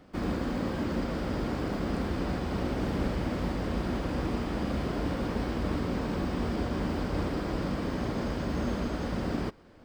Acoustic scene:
residential area